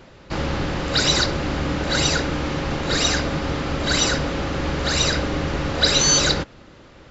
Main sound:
slide rail